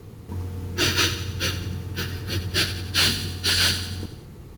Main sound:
sniff